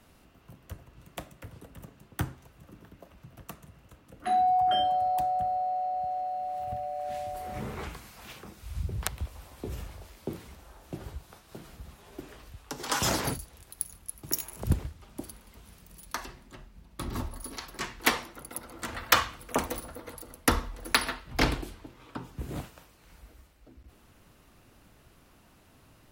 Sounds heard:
bell ringing, door open close, footsteps, keyboard typing, keychain